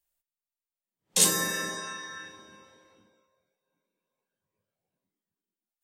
Plastic pen striking several simultaneous rods from this set of grandfather clock chimes:
Set contains eight rods roughly corresponding to these notes in scientific pitch notation: D#4, F4, G4, G#4, A#4, C5, D5, and D#5. Some were intentionally muted with my fingers while striking. I don't remember which (and don't have the ear to tell casually ... sorry), but they are the same notes as in other variants of this sound in the sound pack. Intended for organic non-sample-identical repetition like when a real clock strikes the hour.
Recorded with internal mic of 21.5-inch, Late 2009 iMac (sorry to all audio pros 😢).